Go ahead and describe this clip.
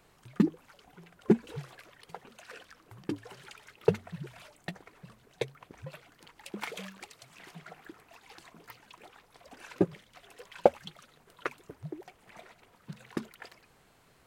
These three recordings are perhaps some of my favorites that I have recorded so far. It was one of those lucky moments where the waves on Coldwater Lake were hitting a tree just so to make the wonderful noises, soon after I stopped recording the waves changed and the sound stopped. There are three similar recordings of the waves hitting the tree, each recorded from a different position. Recorded with AT4021 mics into a modified Marantz PMD661.
Random sound of the day April 3, 2019
nature, ambient, field-recording, water, outside, wood